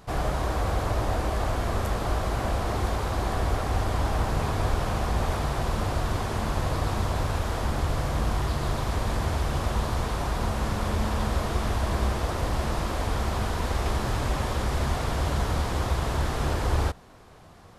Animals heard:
American Goldfinch